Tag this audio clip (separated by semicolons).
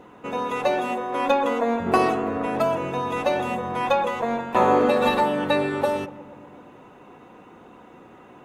Free; Piano; Music; Loop; Guitar; Beat; Sound